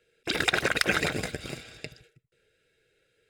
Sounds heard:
gurgling, water